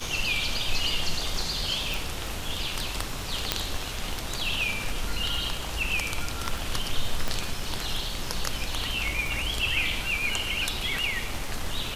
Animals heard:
American Robin, Black-throated Blue Warbler, Ovenbird, Red-eyed Vireo, Rose-breasted Grosbeak